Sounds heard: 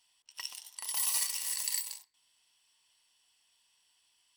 coin (dropping), glass, domestic sounds and home sounds